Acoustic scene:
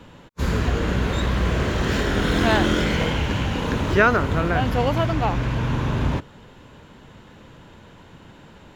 street